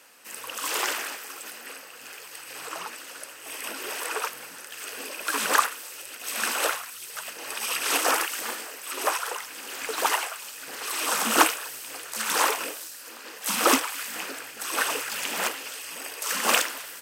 seashore egypt - finepebbles
beach, egypt, seashore